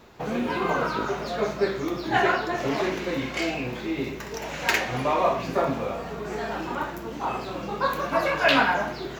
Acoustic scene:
crowded indoor